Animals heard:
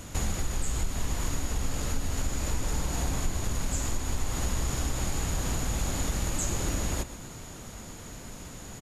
Rufous-capped Warbler